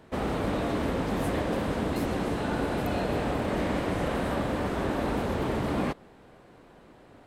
Reception hall under the glass piramid of the Louvre.